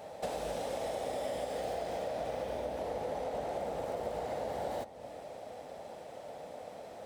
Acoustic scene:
street